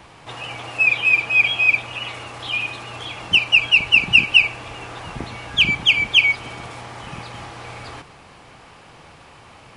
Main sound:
bird chirp